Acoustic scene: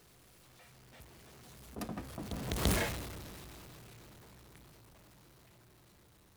kitchen